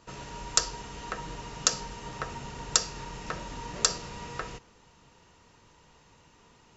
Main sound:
valve